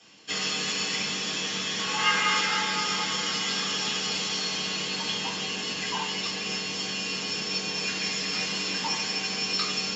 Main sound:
pump